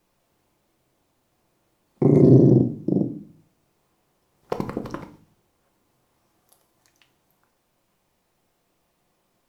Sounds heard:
dog, domestic animals and pets, animal